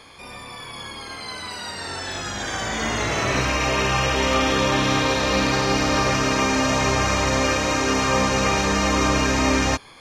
cvp85A zen jingle
A THX inspired fanfare made on a Yamaha Clavinova CVP-85A using the Cosmic 1 patch, sequenced in Cakewalk Pro Audio 8 using multiple tracks with different keys, expression and pan curves, and pitch bends.
Although not so professional-sounding, it has quite the flavor, texture and "spacy-ness". Enjoy :)
cosmos, space, fanfare